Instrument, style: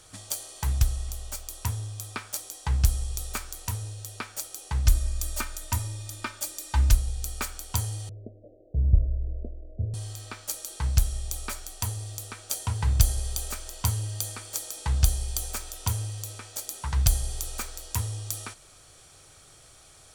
drum kit, latin